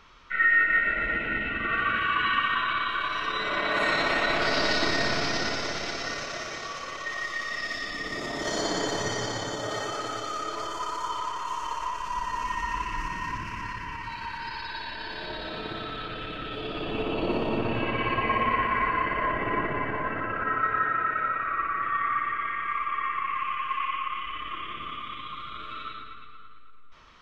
Space Predator
Heavily processed VST synth sounds using various reverbs, tremolo and LFO sweeps.
Alien, Creepy, Scary, Sci-Fi, Space, Spooky, Strange, VST